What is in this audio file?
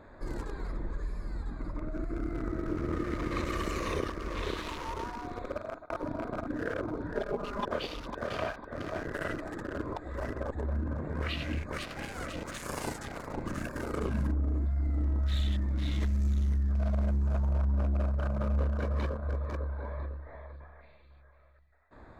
This is an edit, so full credit should go to SoundBible and Adam Webb.